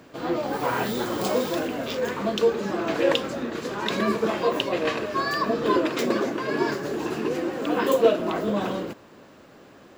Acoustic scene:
park